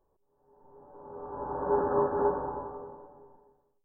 Forward and reverse spoon hitting a bowl with effects.